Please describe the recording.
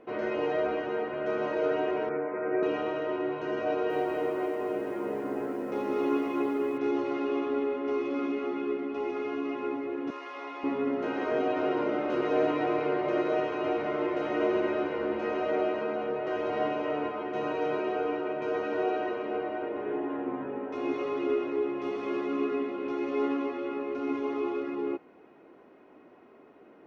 horror music for space film its like Alien by kris klavenes
did this on keyboard on ableton hope u like it :D
terror, dramatic, horror, film, scary, freaky